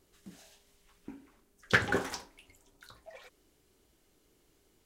Flush-Plunge-Flush
Full sequence including flushing a toilet, plunging a bit, then flushing again.